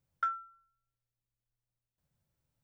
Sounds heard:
bell, percussion, musical instrument, music